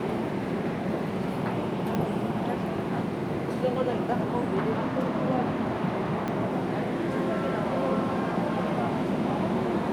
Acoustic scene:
subway